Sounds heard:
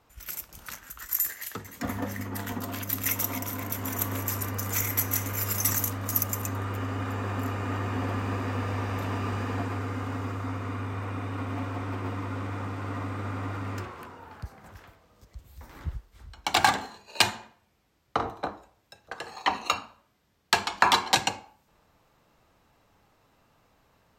cutlery dishes, keychain, microwave